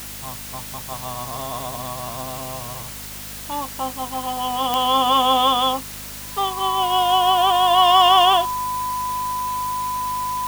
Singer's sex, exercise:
male, long tones